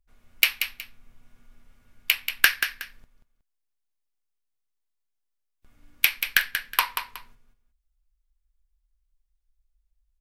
Wooden Spoons 2
percussion world hits wood Appalachian hit